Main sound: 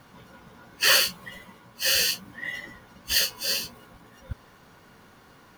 sniff